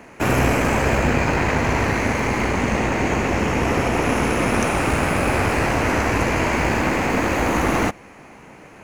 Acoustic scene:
street